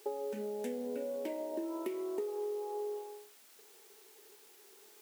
This is the sound of a Shaktipan recorded in Biella-Italy.
It was tested just after tuning this beautiful piece of art.
Shell Material used is Nitrated Steel.
Duration of Making: 98 Days
Maker: Andrea Tonella aka. Shaktipan.